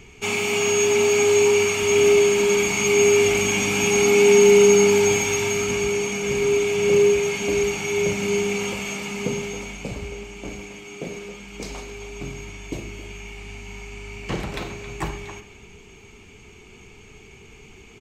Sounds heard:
footsteps, vacuum cleaner, window open close